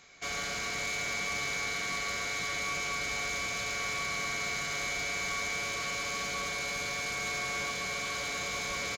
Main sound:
pump